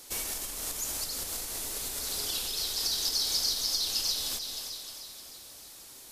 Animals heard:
Hermit Thrush, Ovenbird, Red-eyed Vireo